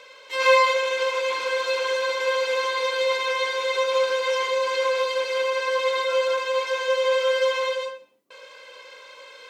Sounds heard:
bowed string instrument, musical instrument, music